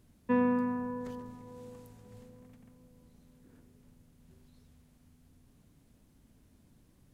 Guitar Nylon Open - B4
Nylon string guitar, plucked open string.
nylon-string, pluck, plucked, stereo